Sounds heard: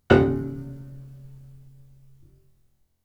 piano, keyboard (musical), musical instrument, music